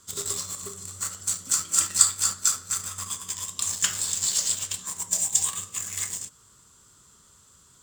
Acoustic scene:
restroom